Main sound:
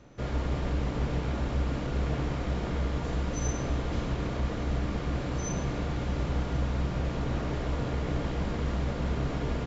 fan